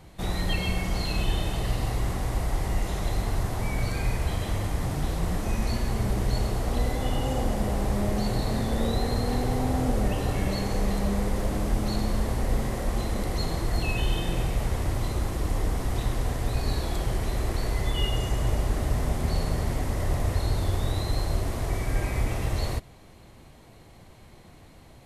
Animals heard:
American Robin, Eastern Wood-Pewee, Wood Thrush